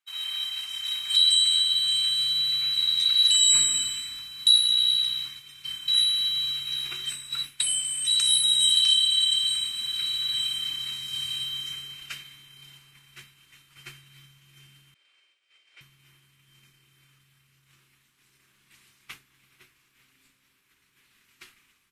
13.11.2010: about 15.00. my office at my place. tenement on Gorna Wilda street in Poznan. sound of window bells in the end audible are plane and ambulance sounds.